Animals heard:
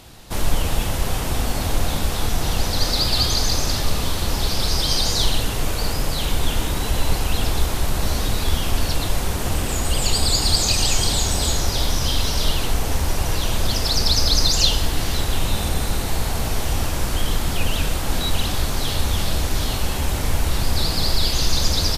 Black-and-white Warbler, Chestnut-sided Warbler, Eastern Wood pewee, Golden-crowned Kinglet, Ovenbird, Red-eyed Vireo